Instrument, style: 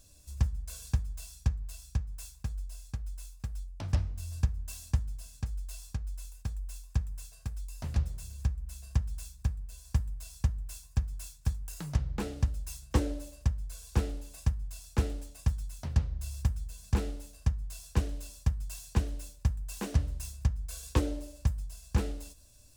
drum kit, dance